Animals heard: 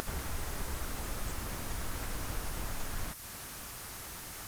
Hermit Thrush